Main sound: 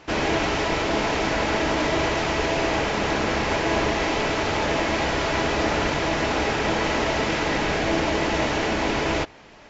fan